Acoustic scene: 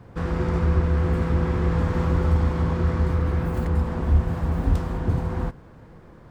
bus